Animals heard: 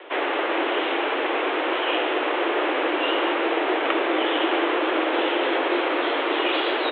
Eastern Wood pewee, Ovenbird, Red-eyed Vireo